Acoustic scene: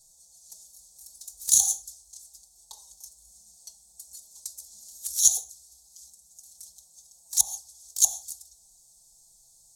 kitchen